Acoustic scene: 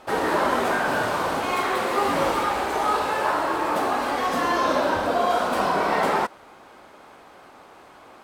crowded indoor